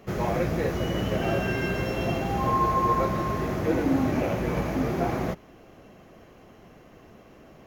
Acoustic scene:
subway